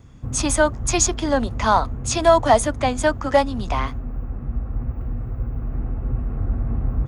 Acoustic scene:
car